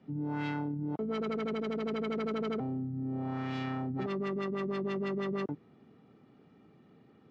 Wobble drop
beautiful, Dub, dubstep, effect, effects, electronic, electronica, LFO, live, music, one, pretty, sample, samples, shot, stab, stabs, sub, substep, wobble, Wobbles